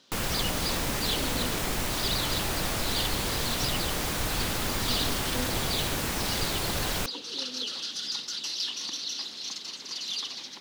20120429 small village 06
Peaceful spring ambiance with birds chirping and cooing, barking dogs, a distant motorcycle... Recorded in the little town of Paymogo (Huelva province, Andalucia, S Spain) using Frogloggers low-noise stereo pair (BT 172-BI), FEL Battery Microphone Amplifier BMA2, PCM M10 recorder
field-recording, village, Spain, country, ambiance, House-sparrow